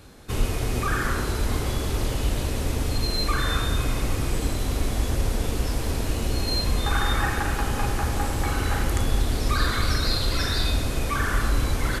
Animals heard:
Black-capped Chickadee, Common Yellowthroat, Northern Waterthrush, Red-bellied Woodpecker, Yellow-bellied Sapsucker